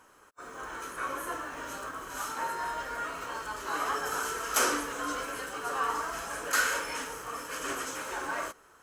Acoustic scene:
cafe